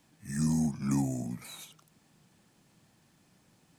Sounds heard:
human voice